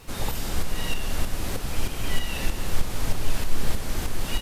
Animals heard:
Blue Jay, Red-eyed Vireo